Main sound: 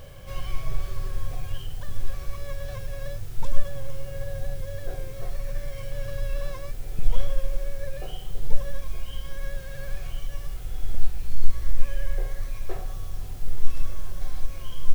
mosquito